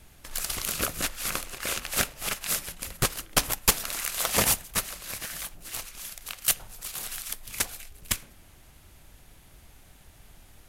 paper scrunching
scrunching paper up.
hand, paper, scrunch